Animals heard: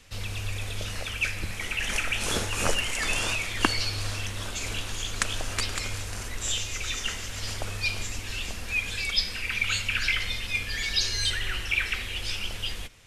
Apapane, Iiwi, Omao, Red-billed Leiothrix